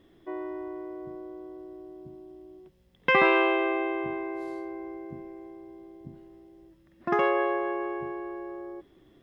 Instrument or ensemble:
electric guitar